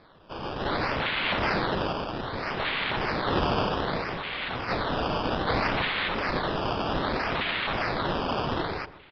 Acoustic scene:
restroom